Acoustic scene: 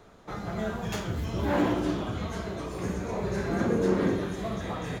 crowded indoor